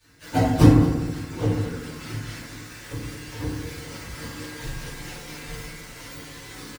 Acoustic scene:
kitchen